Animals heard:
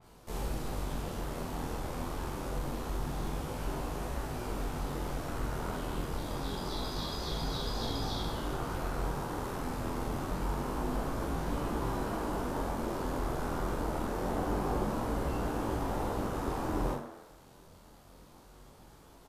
Hermit Thrush, Ovenbird